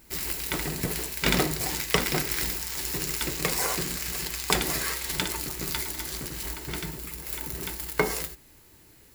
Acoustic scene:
kitchen